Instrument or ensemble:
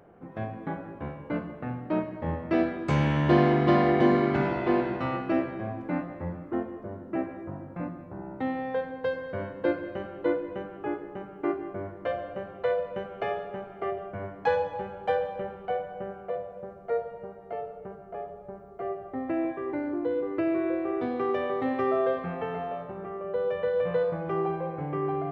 solo piano